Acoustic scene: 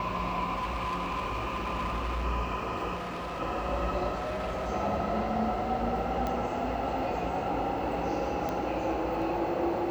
subway station